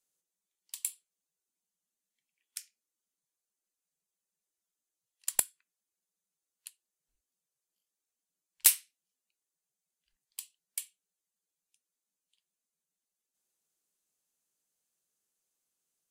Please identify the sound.
Random clicks from a Colt 45 replica.